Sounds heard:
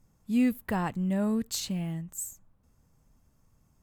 female speech and woman speaking, speech, human voice